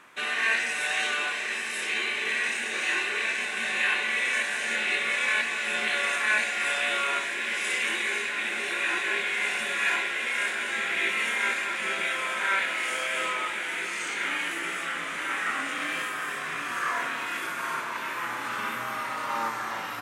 sample to the psychedelic and experimental music.
AmbientPsychedelic, ExperimentalDark, Noise